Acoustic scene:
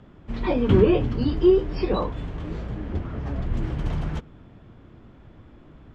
bus